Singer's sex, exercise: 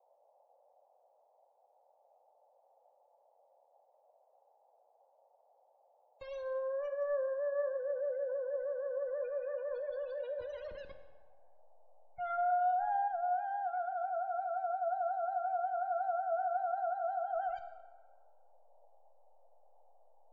female, long tones